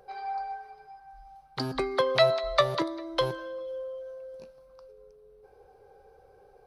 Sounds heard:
phone ringing